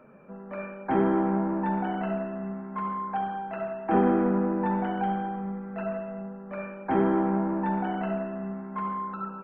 Piano Loop Em 160 BPM
160, bpm, chill, Em, EMinor, hiphop, jazz, lo-fi, lofi, loop, loops, melody, music, nostalgic, pack, packs, piano, pianos, relaxing, sample, samples, sound